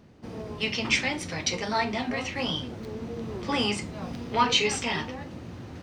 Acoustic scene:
subway